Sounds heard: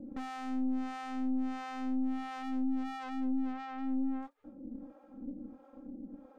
wind instrument and woodwind instrument, musical instrument, music